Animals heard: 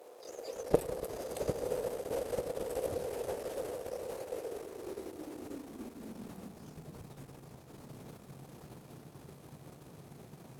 Hawaii Amakihi